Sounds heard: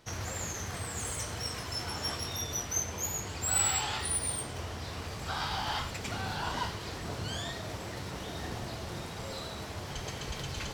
water